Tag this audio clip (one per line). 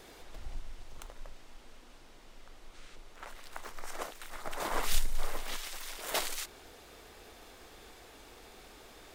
nature
field-recording
mono